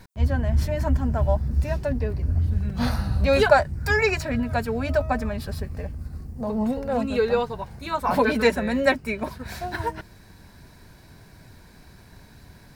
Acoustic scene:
car